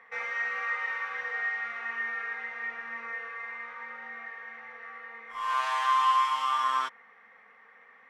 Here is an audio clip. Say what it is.
Time-Stretched Electric Guitar 5
An emulation of an electric guitar, synthesized in u-he's modular synthesizer Zebra, recorded live to disk and edited and time-stretched in BIAS Peak.
blues, electric, guitar, metal, psychedelic, rock, synthesized, time-stretched, Zebra